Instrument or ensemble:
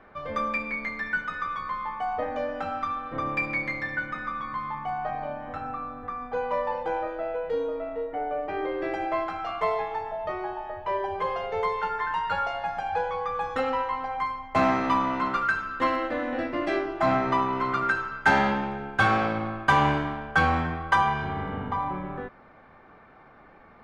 solo piano